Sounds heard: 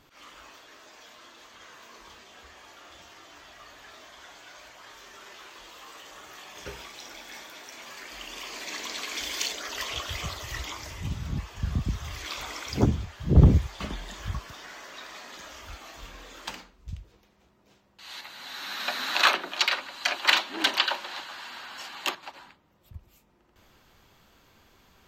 door open close, running water